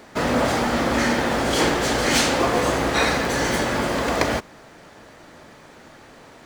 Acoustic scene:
restaurant